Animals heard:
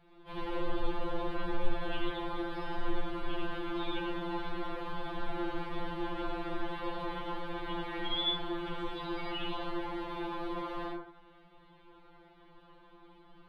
American Goldfinch, Gray Catbird